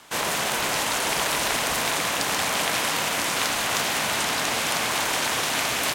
auto cars pass wet light traffic country road medium speed in rain big puddle splash1 close good detail
light, wet, cars, speed, big, puddle, country, traffic, auto, rain, medium, splash, pass, road